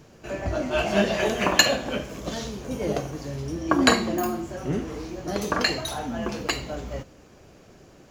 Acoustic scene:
crowded indoor